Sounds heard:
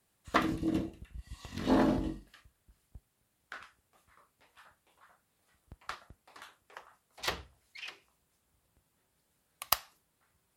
door open close, footsteps, light switch